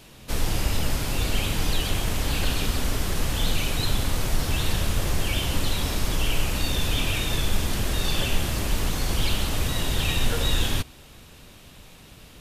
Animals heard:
Blue Jay, Blue-headed Vireo, Red-eyed Vireo